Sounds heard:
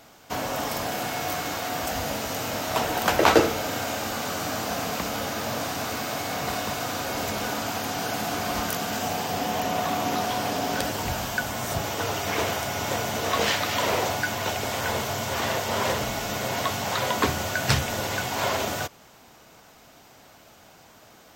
phone ringing, vacuum cleaner